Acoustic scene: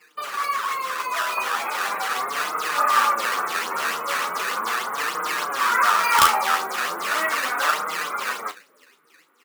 subway station